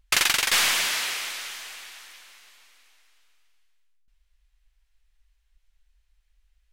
Tonic Rattling
This is a rattling noise sample. It was created using the electronic VST instrument Micro Tonic from Sonic Charge. Ideal for constructing electronic drumloops...